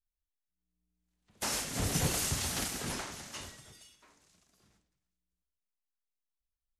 Accident fall drop topple
breaking, crash, dropping, fall, topple